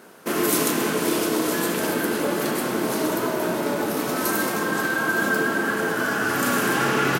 Field recording in the city of Yogyakarta, Indonesia during august 2007. It is the moment of the call to prayer. There are many voices at the same time coming from different points of the city making the call. We can also hear some noise from the traffic and other people's voices.Recorded with Edirol R-09 and built-in mics.